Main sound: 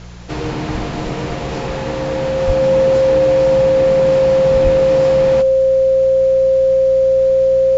fan